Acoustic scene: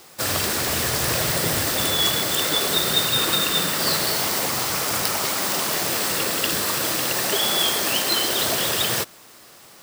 park